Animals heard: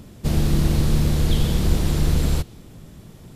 Blue-headed Vireo, Golden-crowned Kinglet